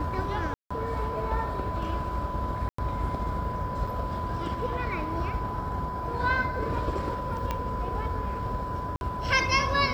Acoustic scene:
residential area